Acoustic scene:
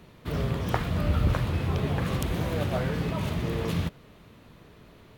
residential area